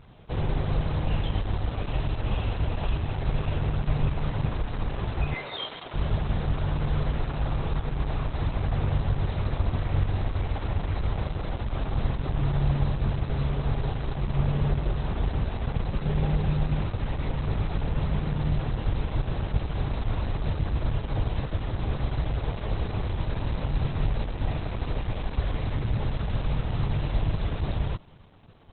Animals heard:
Great Crested Flycatcher, Ovenbird, Wood Thrush